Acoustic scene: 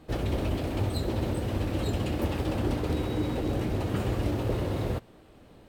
subway station